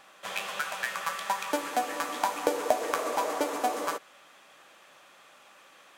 This loop recorded from Roland SH-201 synth at 10.11.2016